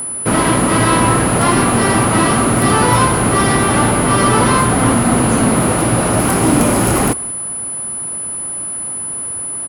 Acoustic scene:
subway station